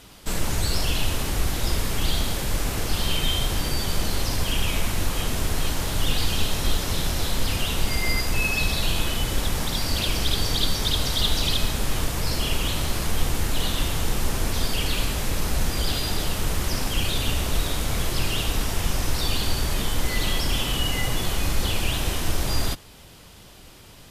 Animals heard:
Black-throated Green Warbler, Blackburnian Warbler, Hermit Thrush, Ovenbird, Red-eyed Vireo